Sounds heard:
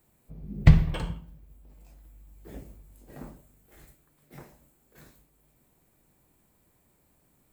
door open close, footsteps